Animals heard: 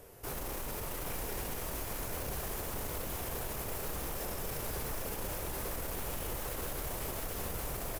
Black-throated Green Warbler, Blackburnian Warbler, Hermit Thrush